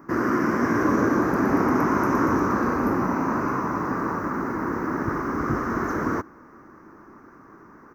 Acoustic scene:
street